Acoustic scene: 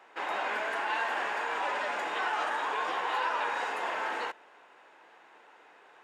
subway station